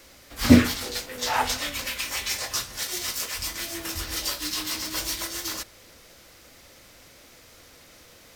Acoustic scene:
restroom